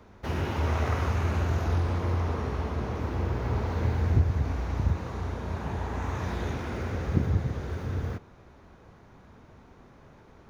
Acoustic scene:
street